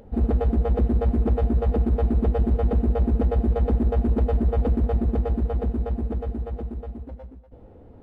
weird synth sound effect for intro or video game
fun, weird, new-age, synthesized, low, bass, intro, ambient, loop